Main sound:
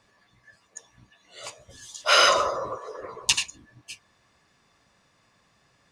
sigh